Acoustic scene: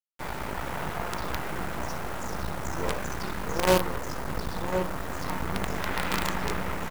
residential area